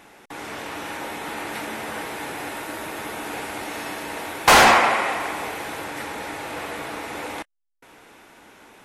Sound of hydraulic lifter (Jungheinrich) go back - down.